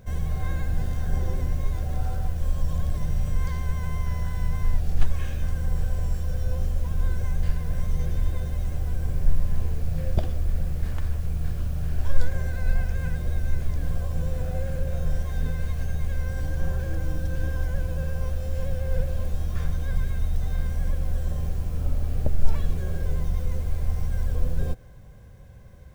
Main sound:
mosquito